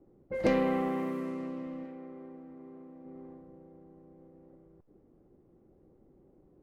A file I made by recording myself playing two chords on a piano. Great for replacing Window's sounds.
system-sounds, ta-da, piano